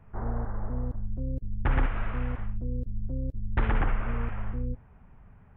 STIRRING UP A NUTTER
A simple tune which is different but catchy. I was going to title it "Rumour has it this is your mentality" or "I heared you
muttering", but I did consider "News to me", but then again "Don't Panic" or "Army of Nutters" and finally "London Ghost Train". I hope you enjoy it as much as I have enjoyed making it.
- recorded and developed August 2016.
trance, electronic, electro, bounce, rave, drum, game, club, ambient, dub-step, drum-bass, glitch-hop, hypo, waawaa, blippy, game-tune, intro, effect, synth, experimental, loop, dub, beat, bass, dance, loopmusic, gaming, Bling-Thing, techno